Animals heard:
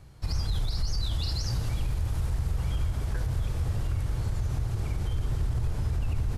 Common Yellowthroat, unidentified bird